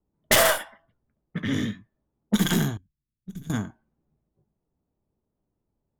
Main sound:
throat clearing